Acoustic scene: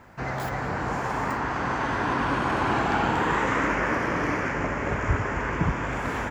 street